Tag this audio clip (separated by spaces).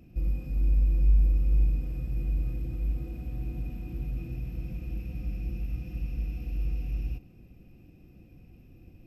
cinimatic cloudy multisample pad soundscape space